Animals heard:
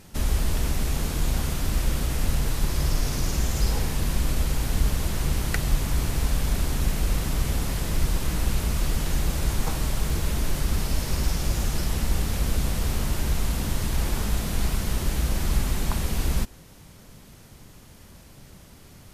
Northern Parula